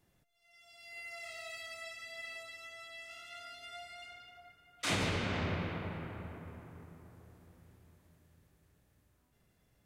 Ovi, raskas metalliovi kiinni, kaiku / A heavy metal door shuts, echo, creak, squeak, door slams, a processed sound
Pitka vinkuva narina, kaikuva ovi jymähtää kiinni. Muokattu.
Äänitetty / Rec: Analoginen nauha, Nagra, muokattu / Analog tape, Nagra, processed
Paikka/Place: Yle Finland / Tehostearkisto / Soundfx-archive
Aika/Date: 1980-luku / 1980s
Narista, Narina, Closing, Steel, Shut, Ovi, Yle, Finnish-Broadcasting-Company